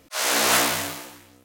robotic Swish sound
droid, gadget, machine, mechanical, robotic, space, spaceship, swish, swoosh, whoosh